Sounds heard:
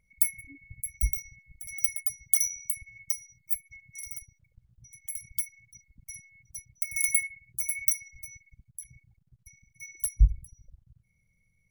wind chime, chime, bell